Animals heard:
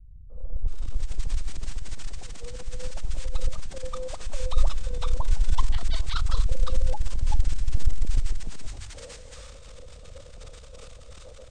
Hawaiian Petrel